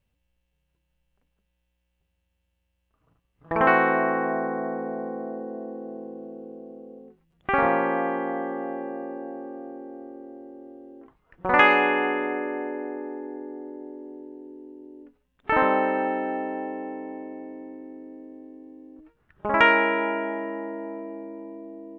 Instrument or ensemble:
electric guitar